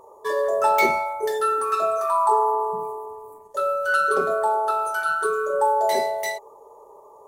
Musicbox: hilltop ceylon morning
This is full sequence of music-box in tea can with screweing up(?) until full stop.
It's gift-set of tin box with tea and onboard music box. First i'm winding up music box, put box on the table, then it plays until full stop.
Then it was slightly edited with Audacity - tiny noise reduction and equalisation (boost frequencies below ~400 Hz, lowered frequencies higher than ~2500 Hz).
mechanical-instrument, mechanism, music-box, musicbox, tea